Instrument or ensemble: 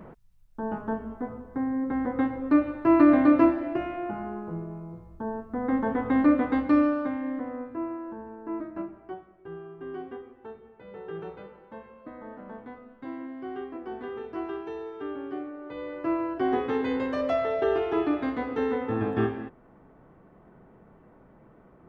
solo piano